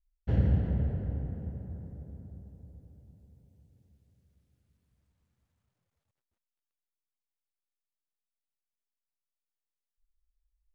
Reverbed kick drum